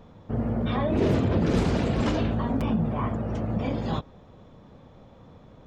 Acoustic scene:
bus